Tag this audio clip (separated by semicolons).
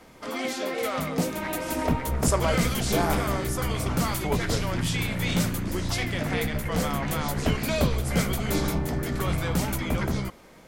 beats; hiphop; looppacks